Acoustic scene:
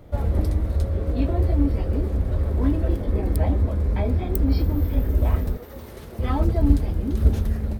bus